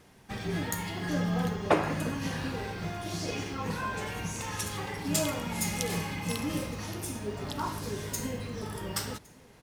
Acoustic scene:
restaurant